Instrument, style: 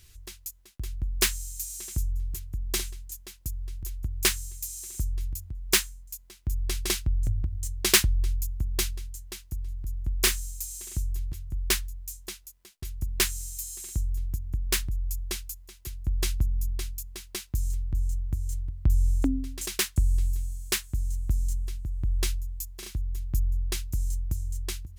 drum kit, funk